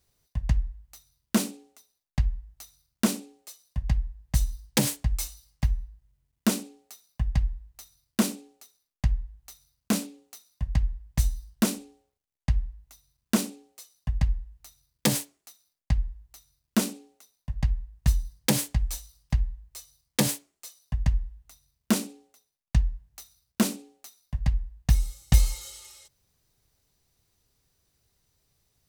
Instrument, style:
drum kit, hiphop